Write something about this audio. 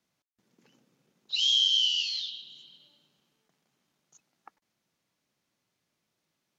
High pitch gym whistle.
Loud, Gym, Whistle, Sound, Foley